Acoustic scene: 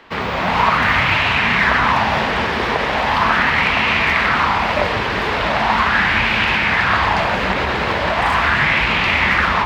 street